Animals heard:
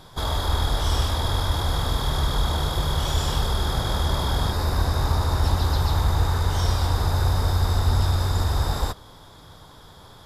American Goldfinch, Gray Catbird